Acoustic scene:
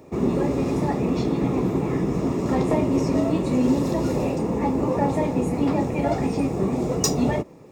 subway